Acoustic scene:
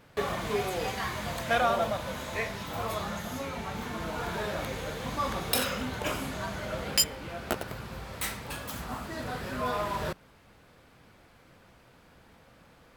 restaurant